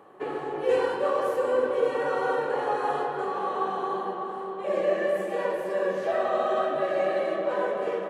Church choir
A snippet of a Choir recording in a Reformal church. Vilnius, Lithuania.
Church, choir